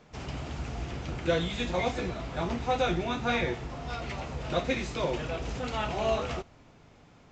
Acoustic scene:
crowded indoor